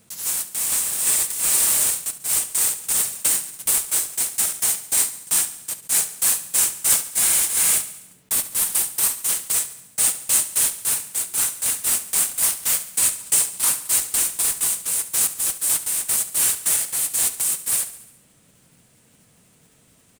Aerosol spray can - Binaural
Here's a short recording of an aerosol spray can recorded with a binaural setup.
** USE HEADPHONES FOR THIS RECORDING**
spray-can, air-freshener, field-recording, aerosol, binaural-imaging, headphones, binaural, dummy-head